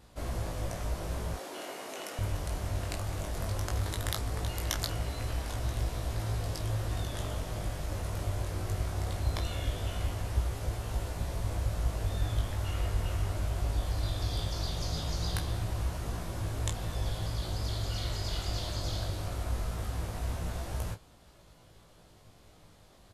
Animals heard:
Black-capped Chickadee, Blue Jay, Ovenbird, Red-bellied Woodpecker